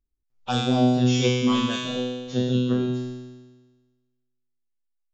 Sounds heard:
speech synthesizer, speech, human voice